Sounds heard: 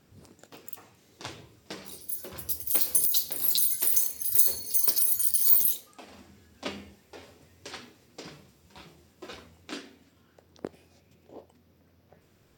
footsteps, keychain